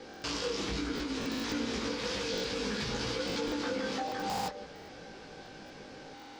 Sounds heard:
phone ringing, running water